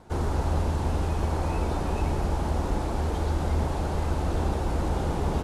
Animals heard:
Canada Goose, Tufted Titmouse